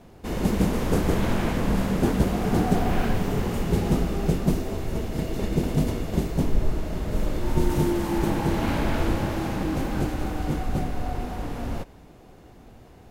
Waiting for the metro in the station, ambulance or police in the background. Metro coming to the station. Speaker announcing metro coming in Korean and English. Speaker information in the background.
20120122